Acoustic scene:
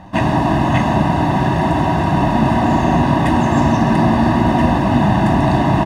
park